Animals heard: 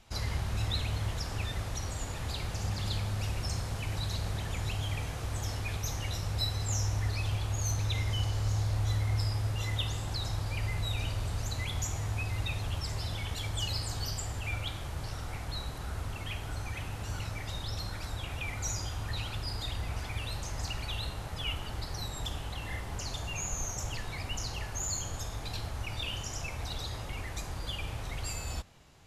Gray Catbird